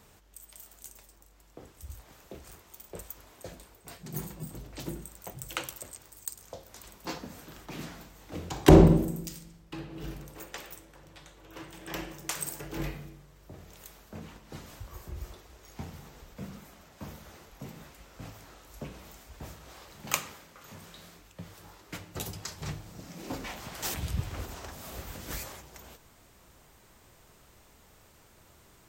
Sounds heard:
door open close, footsteps, keychain, light switch